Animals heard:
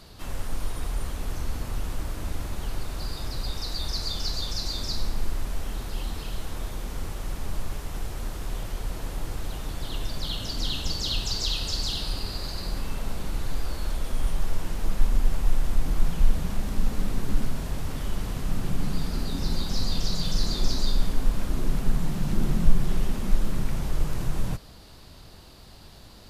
Eastern Wood pewee, Golden-crowned Kinglet, Mourning Warbler, Ovenbird, Pine Warbler, Red-breasted Nuthatch